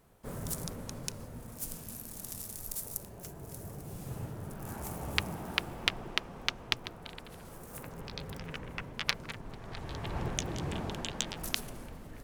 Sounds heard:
ocean, water